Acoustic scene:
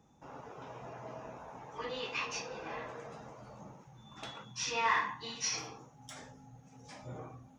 elevator